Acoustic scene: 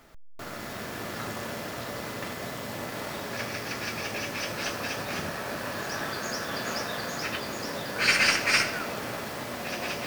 park